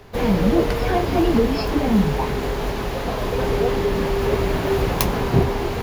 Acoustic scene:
bus